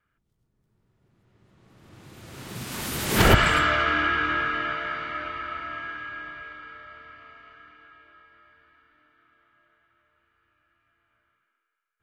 Trailer hit 8
Industrial Sounds M/S Recording --> The recorded audio is processed in logic by using different FX like (reverse/reverb/delay/all kinds of phasing stuff)
Enjoy!
sound, hits, effect, garage, design, film, boom, fx, effects, woosh, cinema